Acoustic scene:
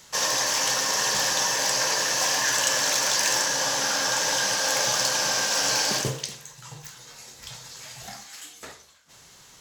restroom